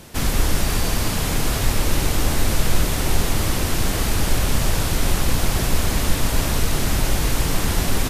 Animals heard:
Black-throated Green Warbler